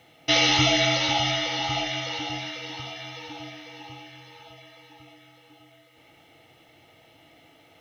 Result of a Tone2 Firebird session with several Reverbs.
atmosphere, ambient, reverb, dark, water, cave